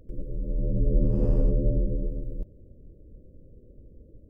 Alien Breath
I dunno, just a weird little alien noise.